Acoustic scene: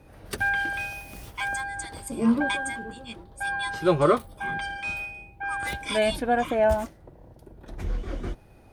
car